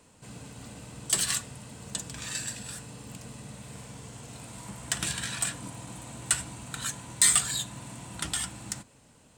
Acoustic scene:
kitchen